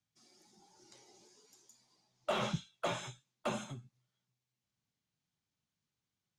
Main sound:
cough